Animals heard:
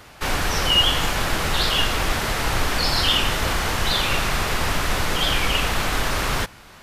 Red-eyed Vireo